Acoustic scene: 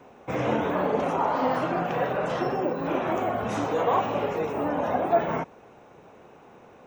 cafe